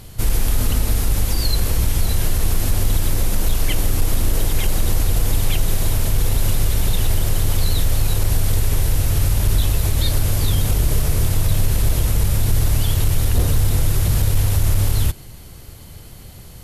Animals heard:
Hawaii Amakihi, Warbling White-eye